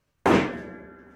hit lid with sledge hammer
Hit lid of Piano with Sledge Hammer.
Hammer, Hit, lid, Piano, Sledge